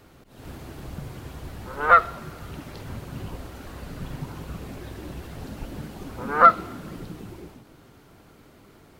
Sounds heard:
fowl, livestock and farm animals and working animals, animal